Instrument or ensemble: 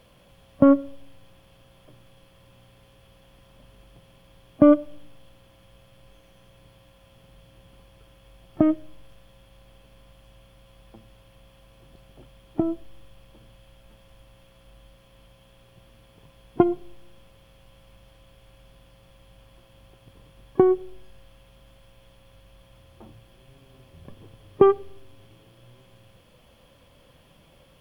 electric guitar